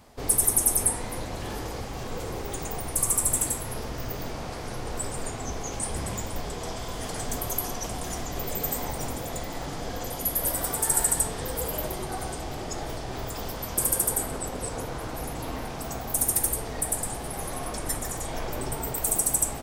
Leaf-nosed Bats chirping in a nocturnal exhibit. Recorded with a Zoom H2.